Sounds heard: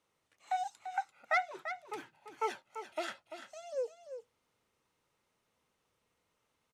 dog, domestic animals and pets, animal